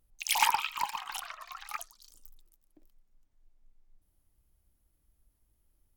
Water being poured, with a small drip in the background right at the end.
Liquid, aqua, bottle, filling, fluid, pour, pouring, splash, stream, trickle, water